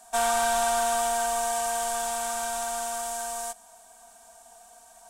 "Alone at Night" is a multisampled pad that you can load in your favorite sampler. This sound was created using both natural recordings and granular synthesis to create a deeply textured soundscape. Each file name includes the correct root note to use when imported into a sampler.
ambient, granular, multisample, pad, rain, strings, synth, tremolo